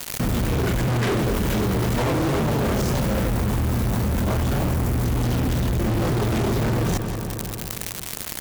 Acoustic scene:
restaurant